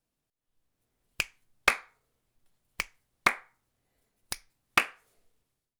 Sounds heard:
clapping, hands